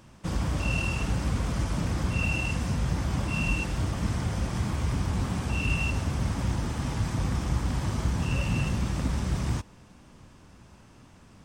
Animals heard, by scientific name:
Oecanthus pellucens